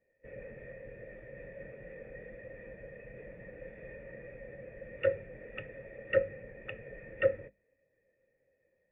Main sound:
valve